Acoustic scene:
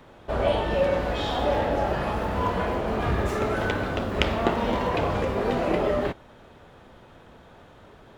crowded indoor